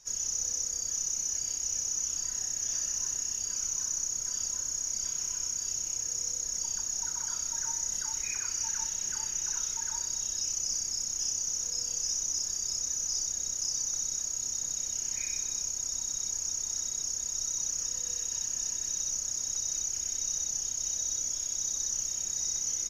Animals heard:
Amazonian Trogon, Black-faced Antthrush, Buff-breasted Wren, Gray-fronted Dove, Plumbeous Antbird, Thrush-like Wren, unidentified bird